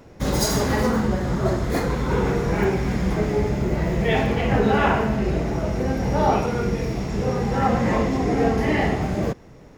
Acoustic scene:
crowded indoor